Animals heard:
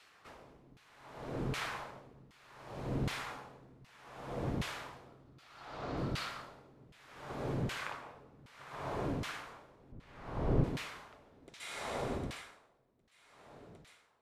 American Crow, Ovenbird